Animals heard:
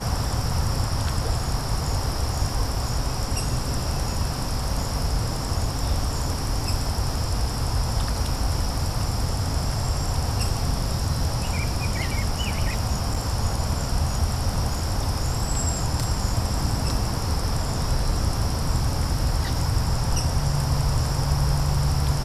Cedar Waxwing, Rose-breasted Grosbeak